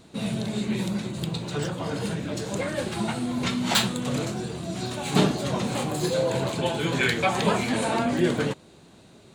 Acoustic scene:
restaurant